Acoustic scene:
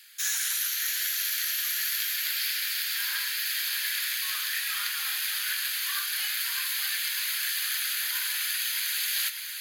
restaurant